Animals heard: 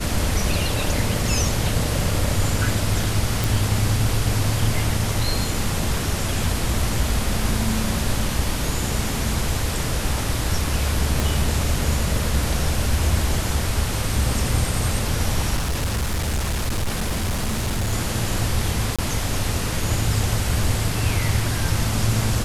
Long-tailed Manakin, Yellow-crowned Euphonia